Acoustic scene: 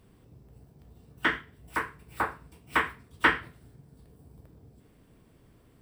kitchen